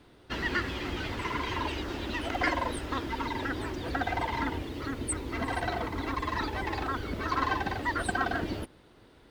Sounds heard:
fowl, livestock and farm animals and working animals, animal